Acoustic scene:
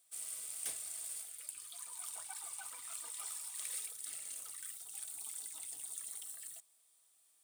kitchen